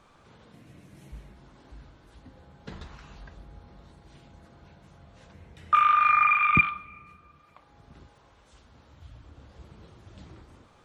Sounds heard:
bell ringing, footsteps